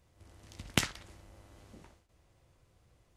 A lot of sound design effect sounds, like for breaking bones and stuff, are made from 'vegetable' recordings. Two Behringer B-1 mics -> 35% panning.
pulse, foley, cauliflower, bones, breaking, vegetable, horror